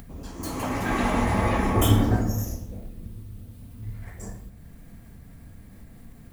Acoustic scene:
elevator